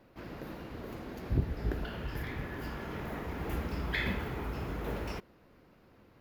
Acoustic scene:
subway station